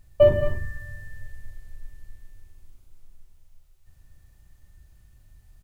realistic piano tone